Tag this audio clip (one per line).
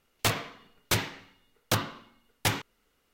ball
Bouncing
bounce